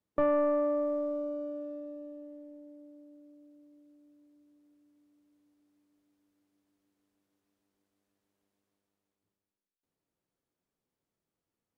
My Wurlitzer 200a Sampled thru a Lundal Transformer and a real Tube Preamp. The Piano is in good condition and not bad tuned (You still can retune 3 or 4 Samples a little bit).I Sampled the Piano so that use it live on my Korg Microsampler (so I also made a "msmpl_bank")
200a, electric, e-piano